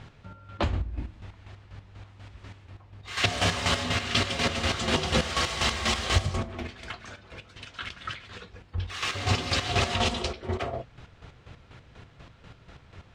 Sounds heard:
microwave, running water